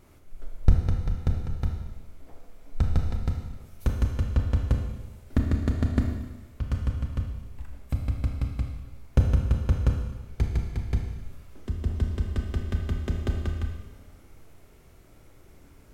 tapping on glass
Different sounds of me tapping on a glass table.
glass, knock, knocking, tap, tapping